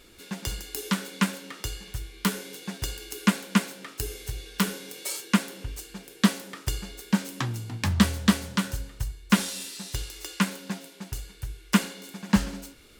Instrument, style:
drum kit, latin